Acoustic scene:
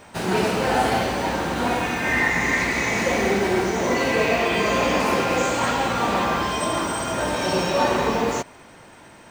subway station